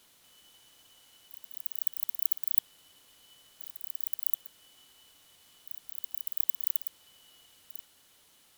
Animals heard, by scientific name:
Barbitistes yersini